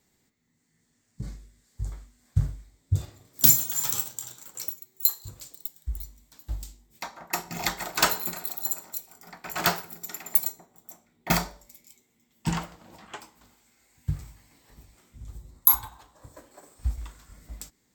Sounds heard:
door open close, footsteps, keychain